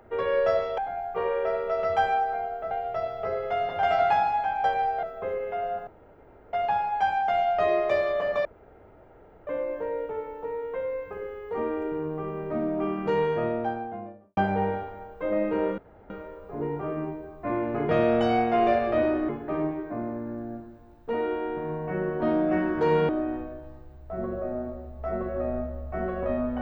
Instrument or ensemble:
solo piano